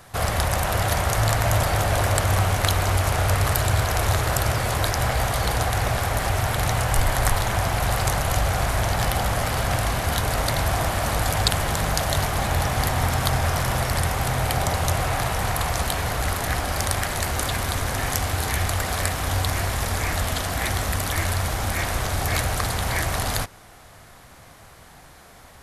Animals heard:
Mallard, unidentified bird